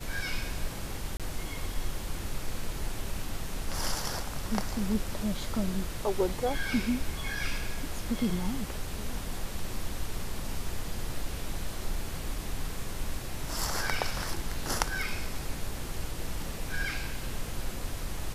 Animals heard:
Blue Jay